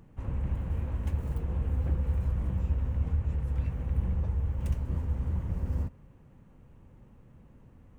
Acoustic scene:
bus